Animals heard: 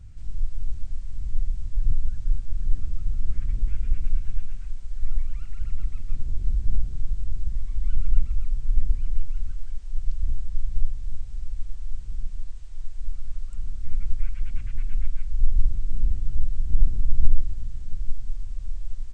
Band-rumped Storm-Petrel